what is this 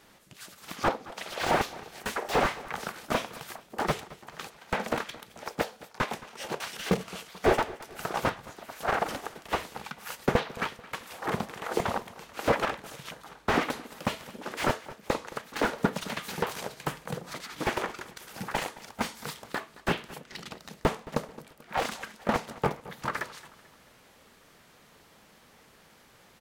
book heavy noise
Large book slapped on ground and tumbled. Recorded to simulate bookcase of books falling over.